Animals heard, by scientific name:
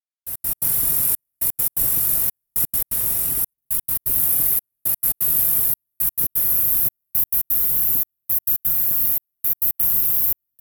Polysarcus denticauda